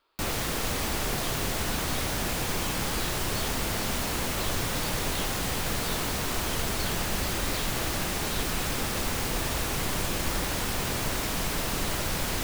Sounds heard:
bird vocalization and bird call and bird song, bird, wild animals, animal